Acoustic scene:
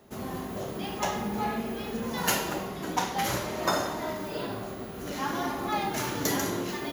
cafe